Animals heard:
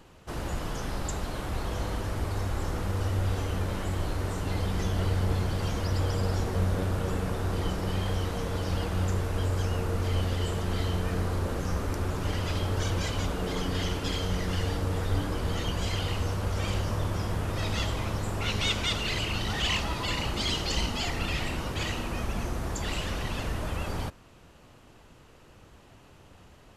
Crimson-fronted Parakeet